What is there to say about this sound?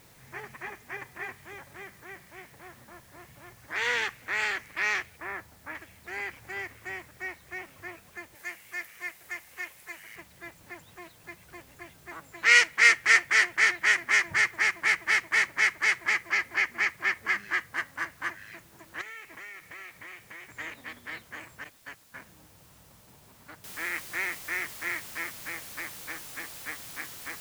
Canards andernos 2014 3
Des canards enregistrés dans le bassin d'Arcachon.
Some ducks I recorded in the South of France (near Bordeaux).